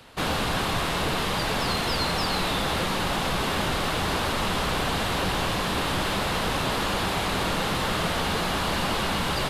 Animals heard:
Cabanis's Ground-Sparrow